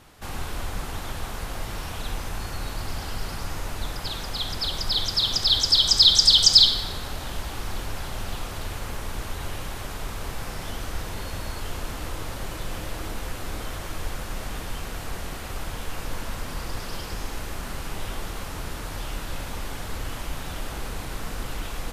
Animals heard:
Black-throated Blue Warbler, Black-throated Green Warbler, Ovenbird, Red-eyed Vireo